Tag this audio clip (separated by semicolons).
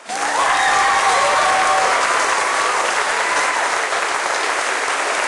applauding; audience; auditorium; cheering; Clapping; People; show; theatre